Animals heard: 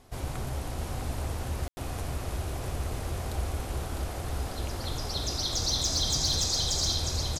Ovenbird